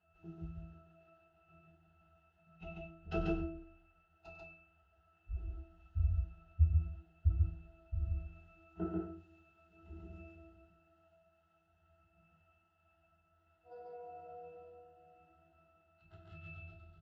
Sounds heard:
door open close, footsteps, keyboard typing, light switch, phone ringing